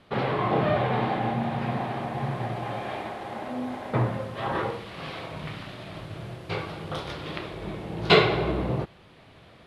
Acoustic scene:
elevator